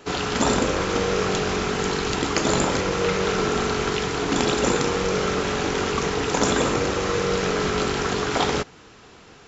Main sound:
pump